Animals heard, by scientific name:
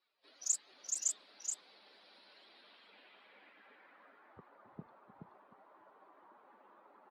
Pholidoptera aptera